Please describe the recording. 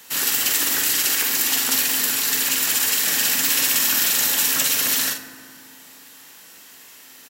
Sink - running water.